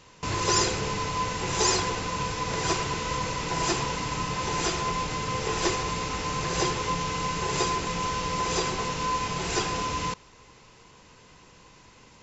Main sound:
slide rail